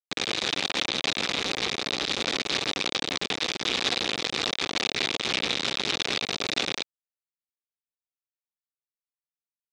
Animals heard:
Hermit Thrush